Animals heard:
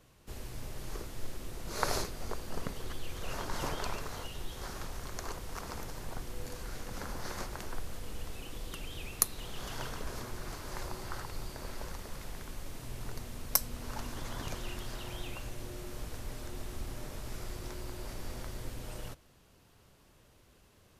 Dark-eyed Junco, Purple Finch